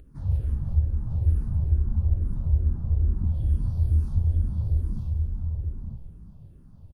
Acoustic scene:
car